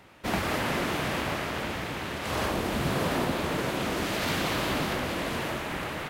Recording of the rough Baltic Sea, taken in the evening in Rowy, Poland.